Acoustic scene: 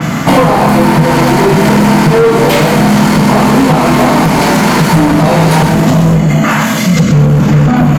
cafe